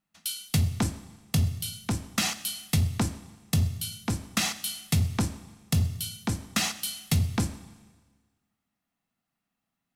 Strange mid tempo dance sample/beats.